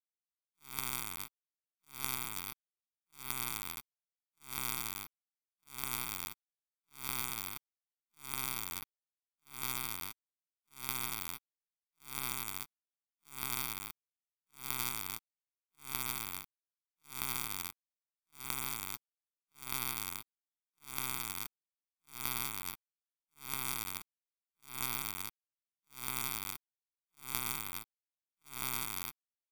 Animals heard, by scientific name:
Uromenus elegans